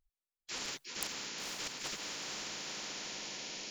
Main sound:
sniff